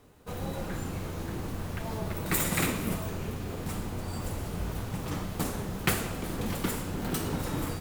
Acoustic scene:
subway station